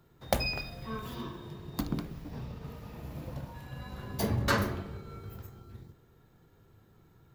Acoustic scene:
elevator